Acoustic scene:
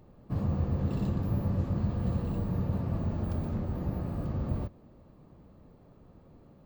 bus